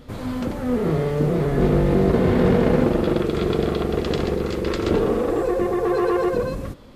MICHEL Elisa 2017 2018 Creaking
I recorded a creaking door, reduced the noise and slowed it down.
Ce son est continu et varié (V). Il est nodal, le timbre est terne, très grave. Le grain est rugueux, l’attaque n’est pas violente. Les hauteurs de ce son sont glissantes (variation serpentine). Le profil de masse est calibré, tout étant à la même hauteur.
scaring, monster, door-creaking, creaking